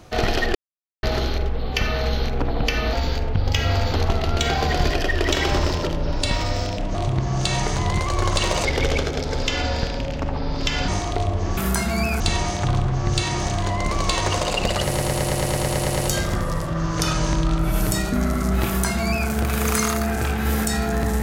the apples are insane
radio, star, sounds, wave, SUN, future, space